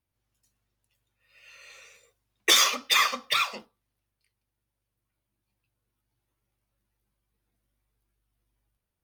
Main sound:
cough